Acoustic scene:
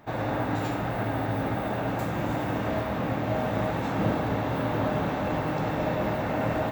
elevator